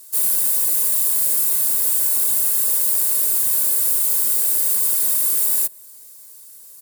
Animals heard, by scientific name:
Barbitistes yersini